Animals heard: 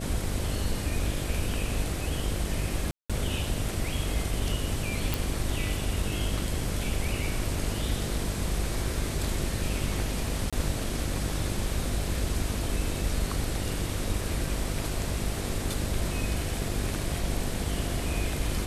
Eastern Wood-Pewee, Scarlet Tanager, Wood Thrush